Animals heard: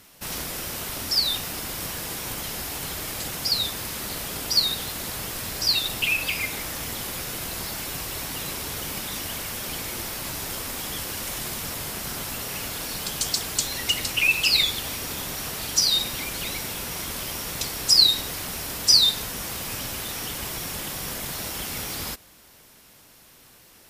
Common Bulbul, Variable Sunbird